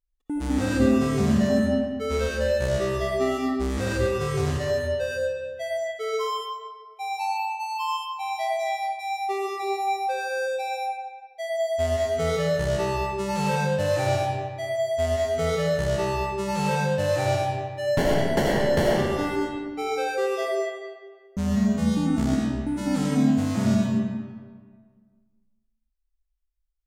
This sound is part of a series of Level sounds, sound effects, and more, all 8 bit and 80s theme